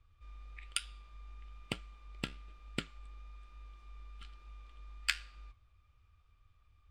lighting me original zippo lighter